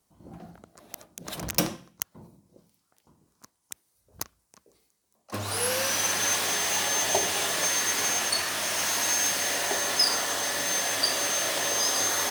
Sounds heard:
door open close, vacuum cleaner